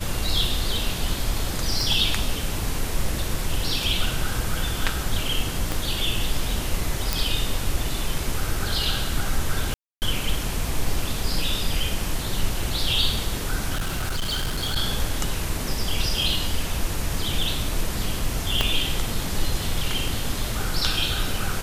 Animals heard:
American Crow, Red-eyed Vireo